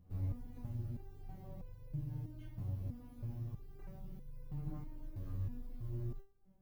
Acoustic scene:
elevator